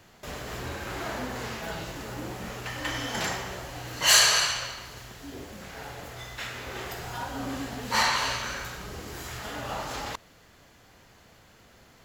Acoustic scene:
restaurant